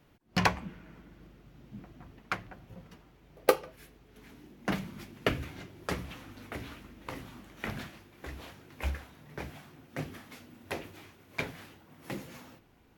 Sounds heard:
door open close, footsteps, light switch